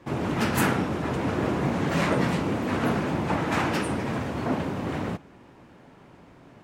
Barn Wind 001
This is a recording in a run-down old barn during a heavy windstorm. Lots of rattling shingles, doors, etc.
Recorded with: Sound Devices 702T, Sanken CS-1e
barn, country, door, gate, gust, rattle, shake, storm, wind, wood